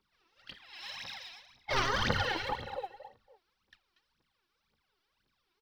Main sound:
sigh